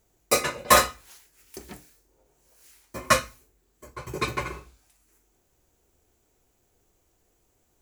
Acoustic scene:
kitchen